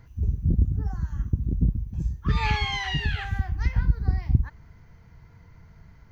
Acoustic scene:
park